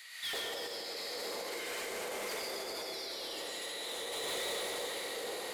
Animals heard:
Rufous-collared Sparrow